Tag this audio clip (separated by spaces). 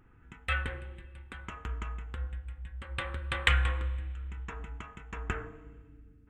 aluminium cans drum hit percussion